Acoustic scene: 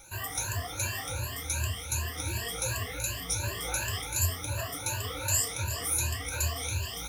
cafe